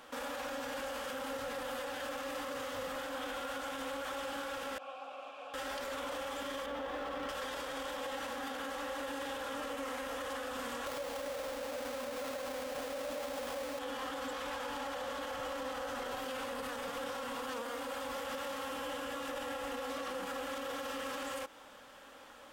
A Swarm of bees flying around flowers and food, we can hear some farm animals.
bees, bee, buzzing, swarm